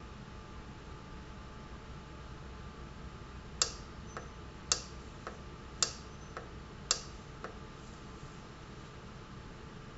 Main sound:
valve